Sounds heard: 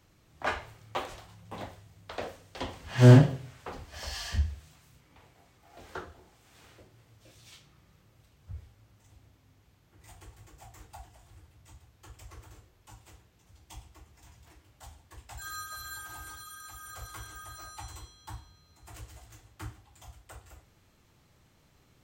footsteps, keyboard typing, phone ringing